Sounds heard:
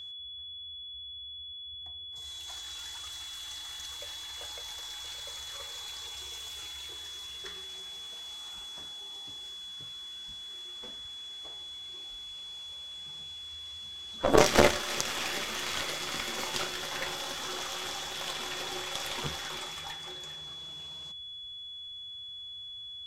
footsteps, running water, toilet flushing